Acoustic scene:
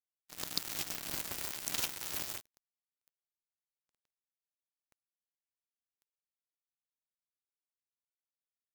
restroom